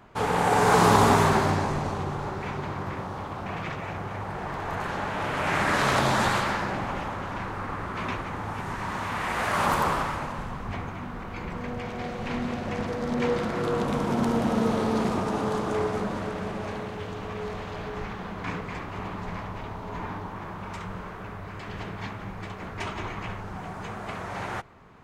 Recorded along the side of Peacekeeper's Way, known locally as the "Sydney Bypass." Throughout the recording, you can occasionally hear a tractor's frame rattling and faint reverse "beep beep" sound; there was construction being done behind me at the time.
At the end, just before I stop recording, I capture a really nice clear sound of the "beep beep" of the tractor's reverse alert.
ambiance, ambient, car, cars, city, driving, field-recording, freeway, highway, motorway, noise, road, street, traffic, truck, trucks, urban